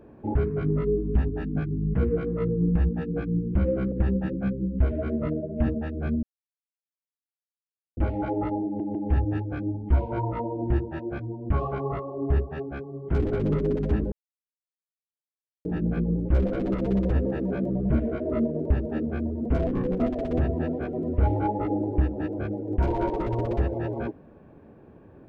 Dark loop
You can use this loop for any of your needs. Enjoy. Created in JummBox/BeepBox.
music, tension, background, film, sample, game, atmosphere, drama, melody, movie, loop, ambient, soundtrack, dramatic, ambience, suspense, dark